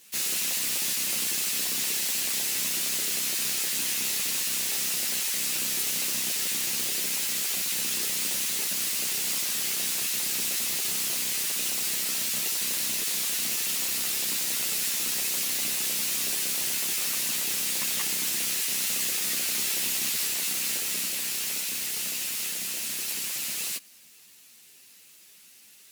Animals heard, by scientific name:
Leptophyes punctatissima